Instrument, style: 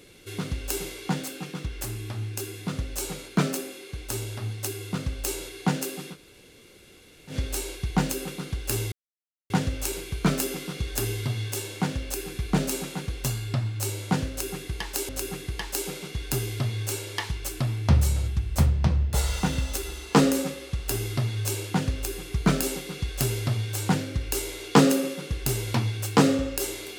drum kit, afrocuban